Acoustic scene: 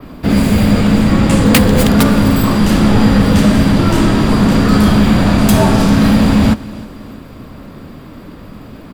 subway station